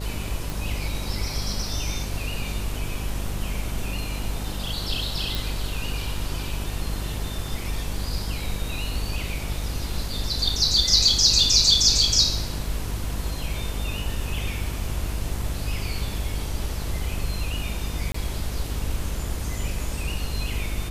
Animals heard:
American Robin, Black-capped Chickadee, Black-throated Blue Warbler, Blackburnian Warbler, Chestnut-sided Warbler, Eastern Wood pewee, Mourning Warbler, Ovenbird